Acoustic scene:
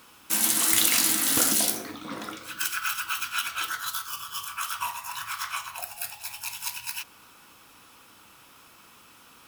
restroom